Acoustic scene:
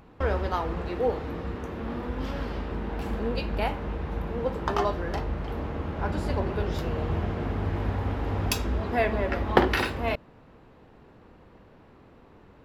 restaurant